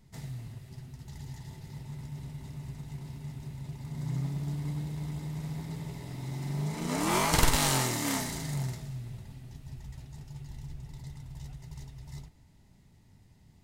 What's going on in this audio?
ford mustang v8 rear 4
engine, motor